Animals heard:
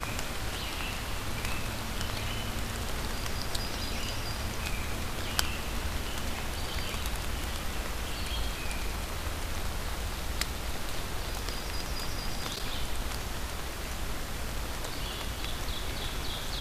American Robin, Ovenbird, Red-eyed Vireo, Yellow-rumped Warbler